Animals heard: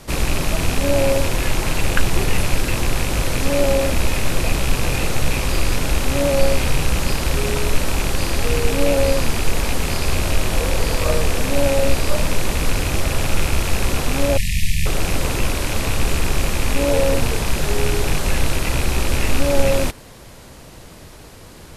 unidentified bird